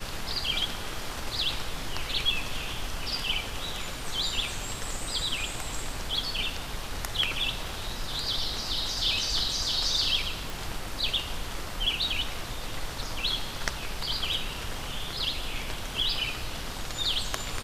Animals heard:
Black-and-white Warbler, Blackburnian Warbler, Ovenbird, Red-eyed Vireo, Scarlet Tanager